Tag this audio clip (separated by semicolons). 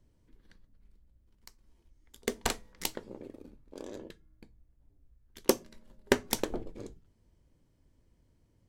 Microphone; Season